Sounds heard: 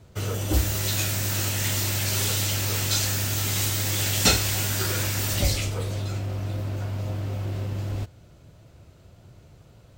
cutlery dishes, running water